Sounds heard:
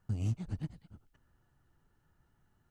breathing, respiratory sounds